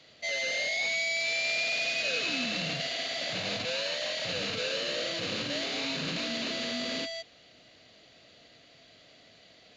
Sunshine sugar (stereo guitar feedback)
Stereo feedback from an electric guitar through a Fender 75 amplifier while playing around with a delay pedal. Originally appears in the outro of 'Sunshine sugar' off the 'Lines EP'.
delay, distortion, effect, electric-guitar, feedback, noise, sound, stereo